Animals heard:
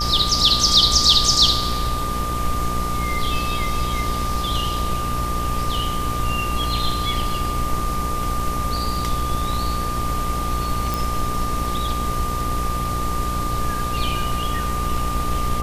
Blue-headed Vireo, Eastern Wood pewee, Hermit Thrush, Ovenbird